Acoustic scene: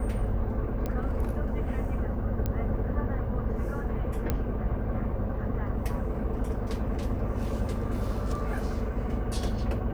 bus